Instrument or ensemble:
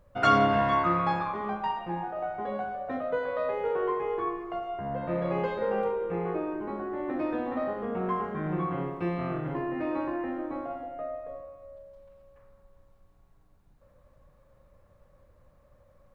solo piano